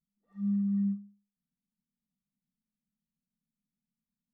Bottle blown 01
Some sounds of blowing across the top of a glass bottle.
Specifically a 33cl cider bottle.:-)
Captured using a Rode NT5 small-diaphragm condenser microphone and a Zoom H5 recorder.
Basic editing in ocenaudio, also applied some slight de-reverberation.
I intend to record a proper version later on, including different articulations at various pitches. But that may take a while.
In the meanwhile these samples might be useful for some sound design.
One more thing.
It's always nice to hear back from you.
What projects did you use these sounds for?
air, columns, blown, samples, one-shot, glass, bottle, tone, resonance, blow, 33cl, closed-end, sample-pack, resonant, recording, building-block, blowing